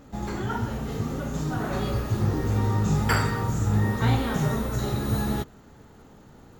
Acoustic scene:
cafe